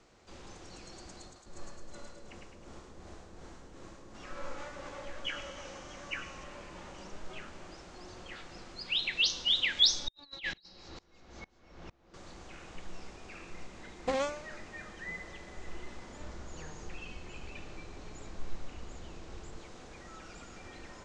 Fryers Forest Dawn long version
Recorded near Lake Haridas, Fryers Forest on 23rd February 2012.
cockatoo, forest, birds, atmos, fly, magpie, australia, insect, australian, field-recording, currawong